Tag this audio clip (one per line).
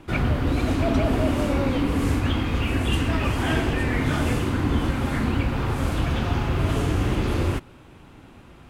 flute
park
singing
Nanhui
voices
Asian
music
Chinese
China
ambience
field-recording
Shanghai
construction
suburb